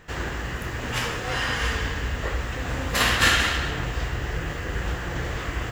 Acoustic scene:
restaurant